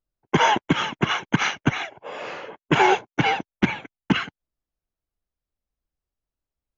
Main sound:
cough